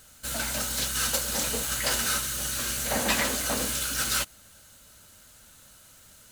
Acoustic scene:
kitchen